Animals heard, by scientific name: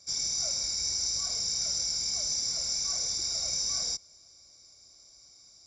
Physalaemus cuvieri